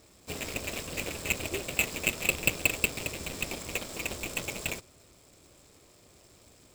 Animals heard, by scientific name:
Sphaenorhynchus surdus